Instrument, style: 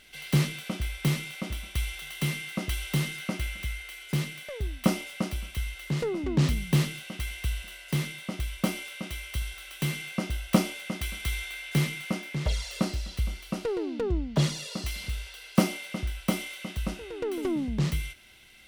drum kit, middleeastern